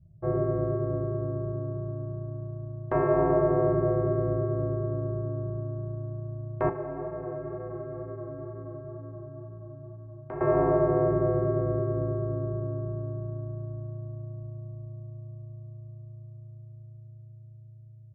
made with vst instruments
metallic, clang, ding, ting, clock, church, ringing, hit, church-bell